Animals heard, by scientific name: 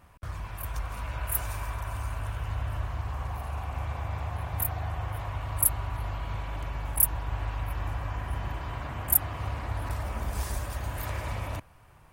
Pholidoptera griseoaptera